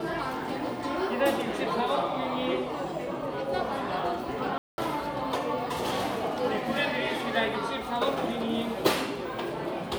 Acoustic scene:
cafe